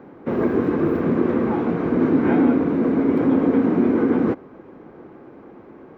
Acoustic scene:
subway